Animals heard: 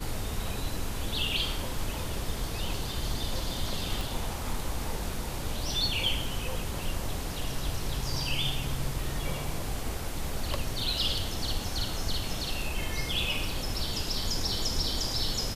Eastern Wood pewee, Ovenbird, Red-eyed Vireo, Wood Thrush